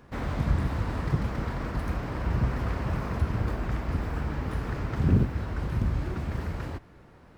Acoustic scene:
street